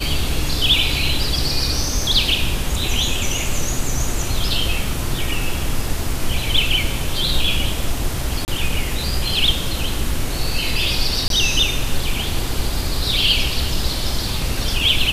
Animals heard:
Black-throated Blue Warbler, Eastern Wood pewee, Ovenbird, Pine Warbler, Red-eyed Vireo